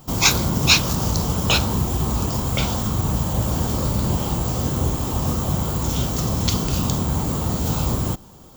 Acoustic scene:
park